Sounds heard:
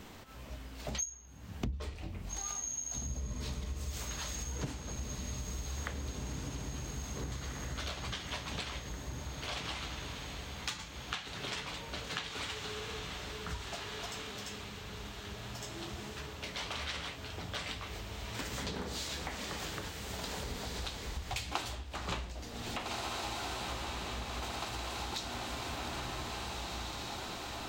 keyboard typing, window open close